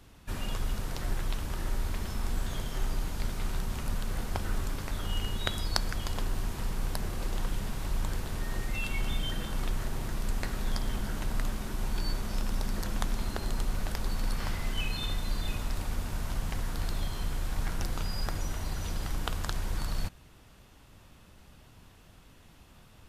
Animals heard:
Hermit Thrush, Red-winged Blackbird